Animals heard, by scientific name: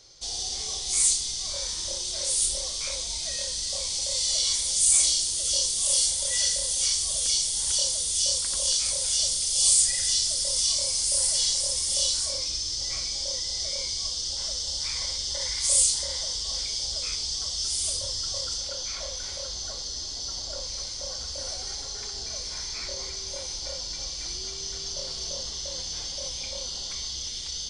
Boana albopunctata, Boana lundii, Physalaemus cuvieri